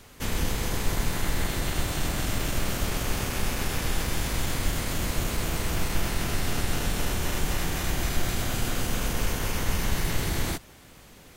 Noise Garden 12
1.This sample is part of the "Noise Garden" sample pack. 2 minutes of pure ambient droning noisescape. Horror noise.
drone, effect, noise, reaktor, soundscape